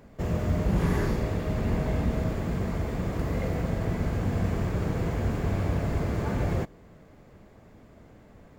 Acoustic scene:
subway